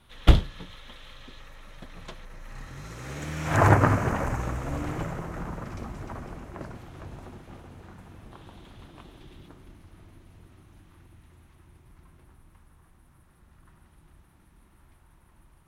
Departure with on field gravel road